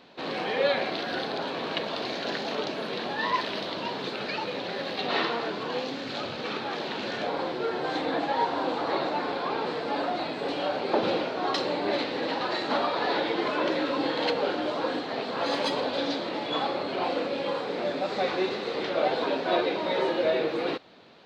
Restaurant ambience in an open air restaurant with four other restaurants next to it.